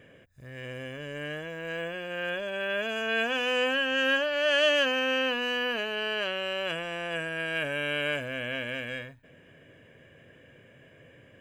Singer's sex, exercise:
male, scales